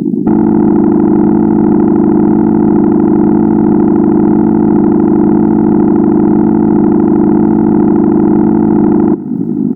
test signal chord pythagorean ratio